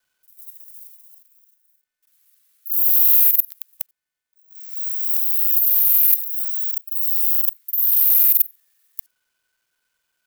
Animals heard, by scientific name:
Poecilimon sanctipauli